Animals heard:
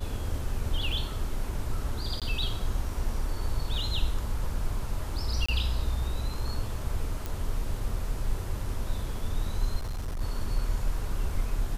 Black-throated Green Warbler, Eastern Wood pewee, Red-eyed Vireo